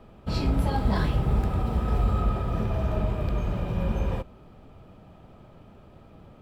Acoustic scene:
subway